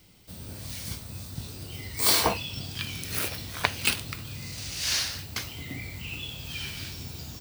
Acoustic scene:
park